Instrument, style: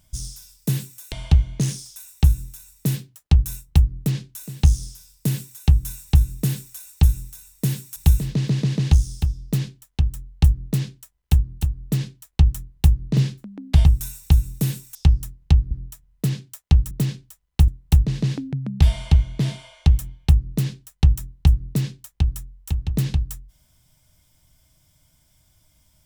drum kit, rock